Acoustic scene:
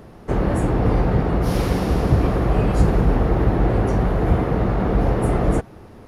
subway